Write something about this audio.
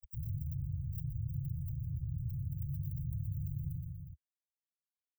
Chiminea Fire
Burning dry pine needles in a ceramic chiminea. highway noise in background. Door opens and closes at end of recording. Recorded with a Rode Nt-4 microphone, Sound Devices MixPre preamp into a Sony Hi-Md recorder.
sound-effect, chiminea, fire, foley, burning